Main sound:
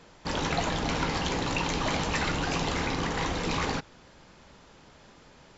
pump